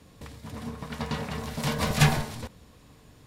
rocks rolling with metal rumble 5
Foley SFX produced by my me and the other members of my foley class for the jungle car chase segment of the fourth Indiana Jones film.
metal, rocks, rumble, rolling